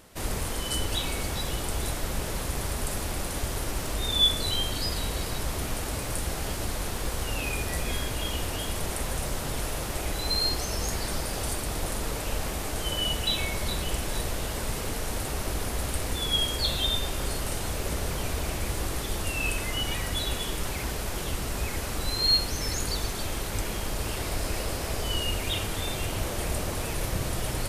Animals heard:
Black-headed Grosbeak, Hermit Thrush